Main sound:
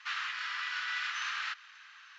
slide rail